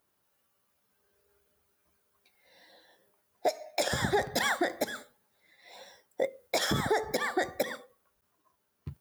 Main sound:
cough